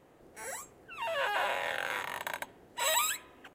chair squeak
made by moving the seat of a chair